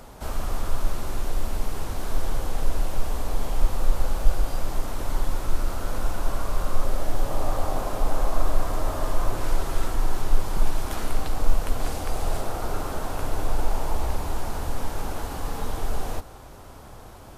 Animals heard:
Black-throated Green Warbler